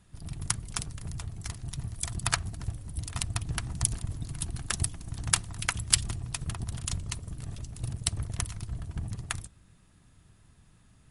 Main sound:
fire